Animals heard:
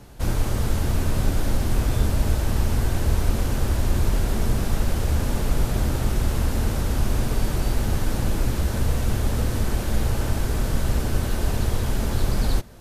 Black-throated Green Warbler, Ovenbird